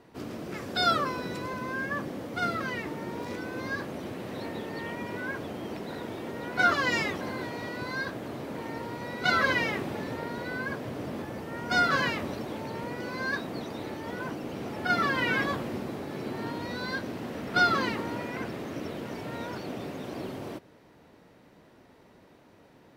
GAVIOTAS OMAN
A flock of idle seagulls flying about or just standing there, at the Al-Balled Site, near the Land of Frankincense Museums, in Salalah, Oman. (Mono 48-24; Rode NTG-2 Shotgun Mic/Marantz PMD Portable Recorder.)
magoproduction, oman, sea